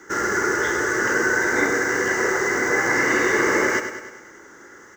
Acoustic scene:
subway